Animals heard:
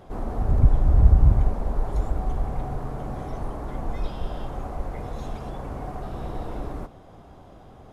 Red-winged Blackbird